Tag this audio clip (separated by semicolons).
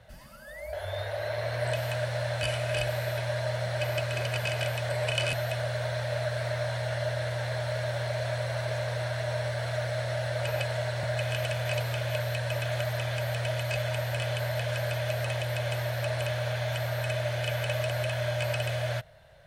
drive; hdd; hitachi